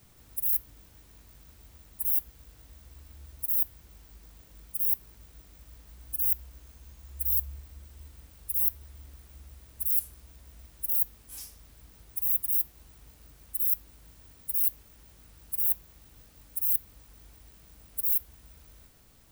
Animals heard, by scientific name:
Ephippiger ephippiger